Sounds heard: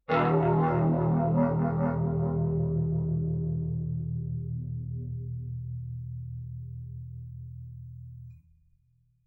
guitar, plucked string instrument, musical instrument, music